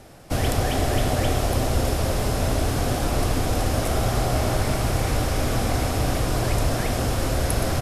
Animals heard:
Northern Cardinal